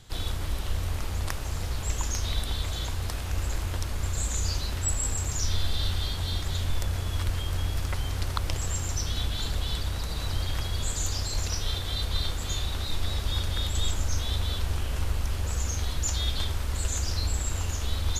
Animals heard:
Black-capped Chickadee, Ovenbird